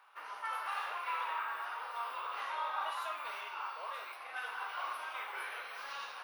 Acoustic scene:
crowded indoor